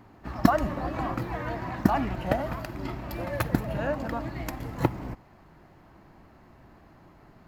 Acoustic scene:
park